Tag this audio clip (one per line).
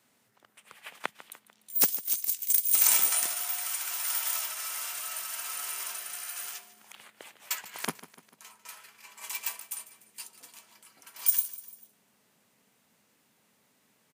throw
rpg
game
coin-toss
dice
roll
rolling
die
throwing